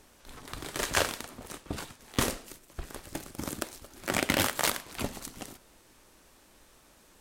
unwrapping parcel
Opening a parcel, sounds of parcel tape and tearing cardboard
parcel, sellotape, tape, unwrap, unwrapping